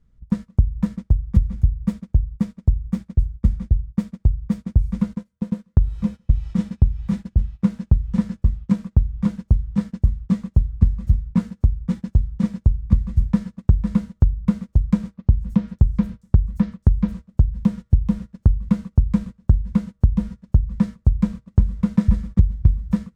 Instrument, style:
drum kit, country